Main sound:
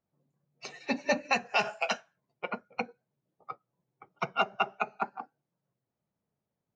laughter